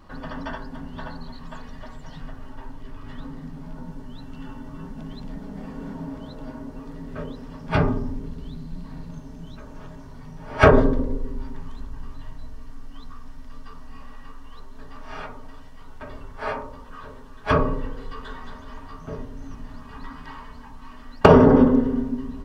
A mono field recording of a barbed wire fence on a blustery day. Two cows were jostling by the fence about 50m away, occasionally making contact. Piezo contact mic > Sony PCM M10
metal, contact-mic, steel, boing, twang, wire, rattle